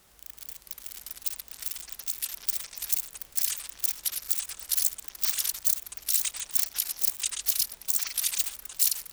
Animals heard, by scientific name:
Stauroderus scalaris